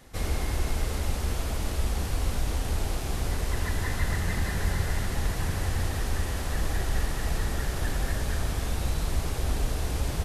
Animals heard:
Pileated Woodpecker